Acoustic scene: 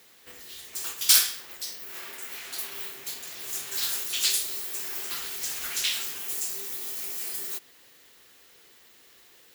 restroom